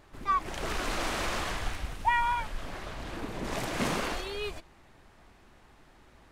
Baltic Sea Sound May 2022
Walking on the beach between Gdynia and Sopot. Baltic Sea May 2022. Sounds from the beach. Voices of children laughing. A group of youngsters throws a friend in his clothes into the sea. The sound of waves. Hustle and bustle of children and people.